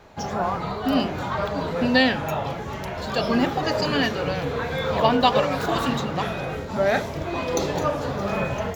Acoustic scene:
restaurant